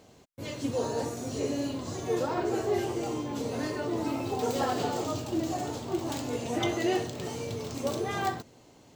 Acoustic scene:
restaurant